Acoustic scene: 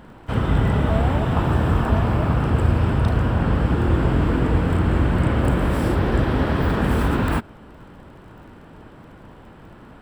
residential area